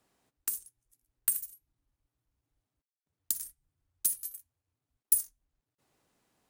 Playing and dropping Coins
Dropping small and large amounts of coins into a pile of coins.
dime, coin, money, coins, cents, dollar